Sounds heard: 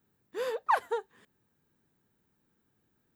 laughter, human voice